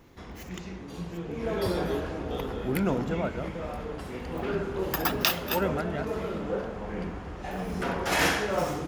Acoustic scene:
restaurant